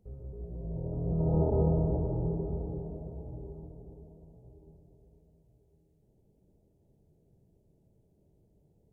Metal and oxide texture.
texture of metal.